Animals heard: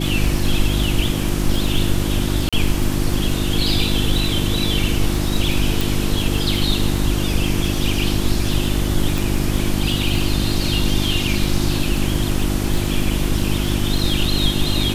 Blue-headed Vireo, Chestnut-sided Warbler, Red-eyed Vireo, Veery